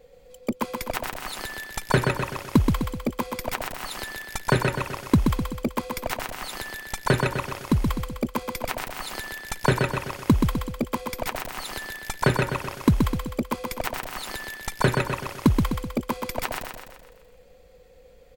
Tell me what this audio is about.
slow metal
loop, minimal, harsh, percussion, beat, techno, industrial